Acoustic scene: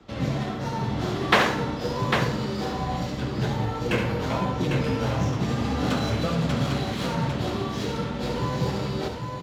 crowded indoor